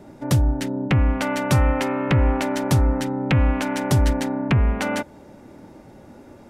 Nodens (Field Song)
This is a short loop made for a video game. A relaxing but lighthearted piece that I imagined for a menu screen or on a field/park/cutscene of some sort. It doesn't strike me as something suitable for motion, but it is available for any use.
game, music, sample, video